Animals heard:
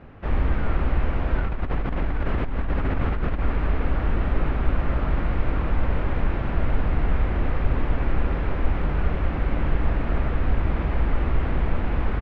American Crow